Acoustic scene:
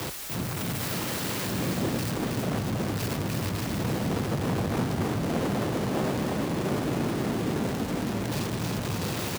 street